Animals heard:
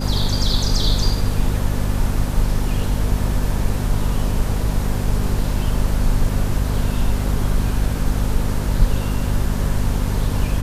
Ovenbird, Red-eyed Vireo